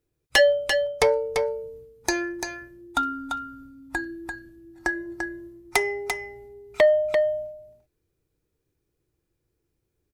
african finger piano
All the notes on an un-tuned finger piano gourd.
detuned, ding, metal